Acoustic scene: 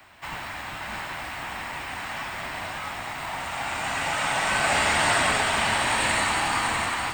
street